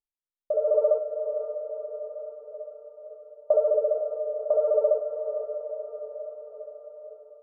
Phone Ring
alert, bell, call, cell, electronic, mobile, old, phone, ring, technica, telephone